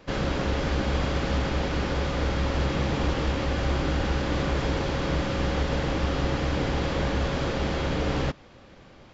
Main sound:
fan